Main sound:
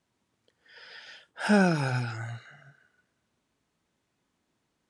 sigh